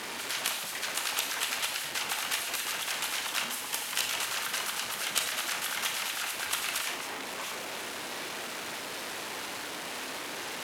mySound Piramide Pol
Sound from objects that are beloved to the participant pupils at the Piramide school, Ghent. The source of the sounds has to be guessed.
waving-papers, mySound-Pol, BE-Piramide